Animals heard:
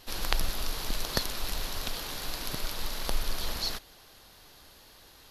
Hawaii Amakihi